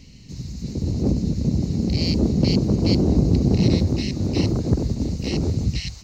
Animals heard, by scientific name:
Cicada orni